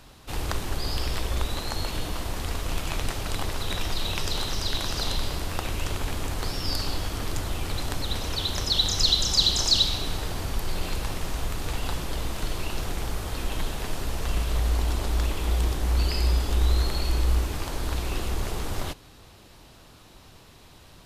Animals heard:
Eastern Wood pewee, Ovenbird